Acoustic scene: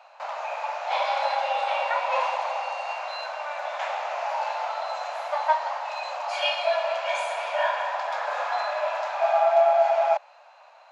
subway station